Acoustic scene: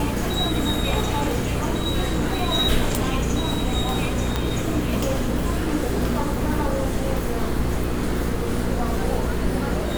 subway station